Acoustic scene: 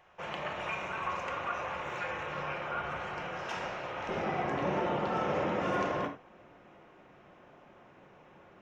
subway station